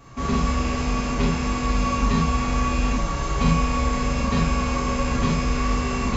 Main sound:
slide rail